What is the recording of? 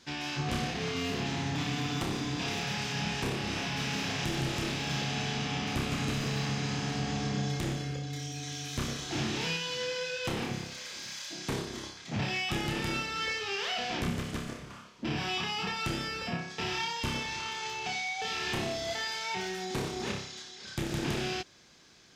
Improvisation with electric guitar and electronics based on the rondeña flamenca
electric, electronics, flamenco, guitar